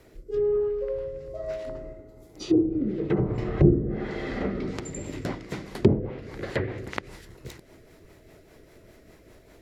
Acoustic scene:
elevator